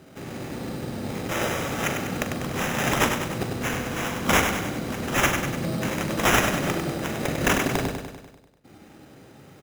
In this sound someone is turning the pages of a catalogue or a newspaper. It has been recorded with the Zoom Handy Recorder H2 very closely to the sound source. It has been recorded in the hall of the Tallers building in the Pompeu Fabra University, Barcelona. Edited with Audacity by adding a fade-in and a fade-out.
newspaper, catalog, paper, book, UPF-CS14, read, tallers, hall, turn, page, university, campus-upf